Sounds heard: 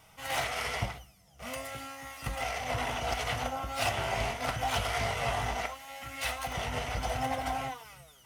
domestic sounds and home sounds